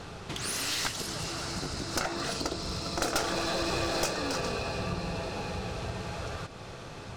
Tube at the bank drive through recorded with DS-40.
air, field-recording, pneumatic, tube